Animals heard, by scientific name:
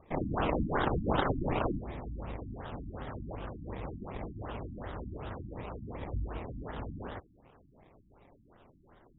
Gomphocerippus rufus